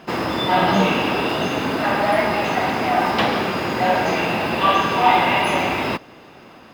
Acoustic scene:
subway station